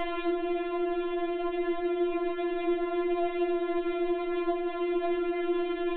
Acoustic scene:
subway